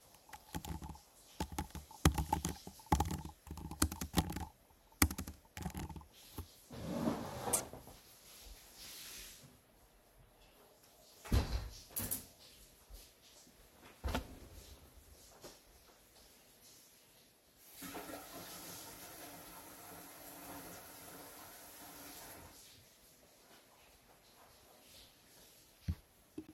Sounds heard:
keyboard typing, running water, window open close